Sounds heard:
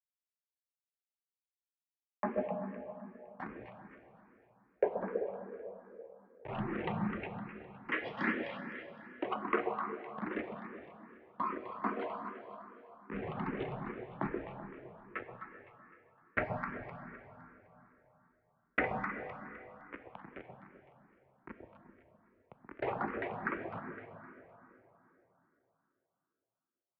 cutlery dishes, wardrobe drawer open close, window open close